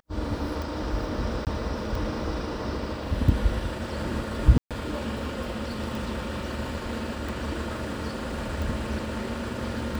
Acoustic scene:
residential area